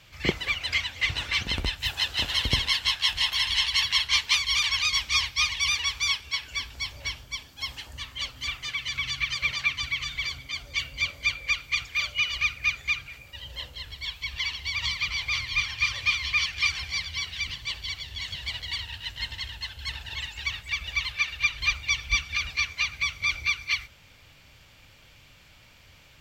Brazilian bird - Gralha, recorded in Recanto da Saudade, in São Joaquim, Santa Catarina, Brasil.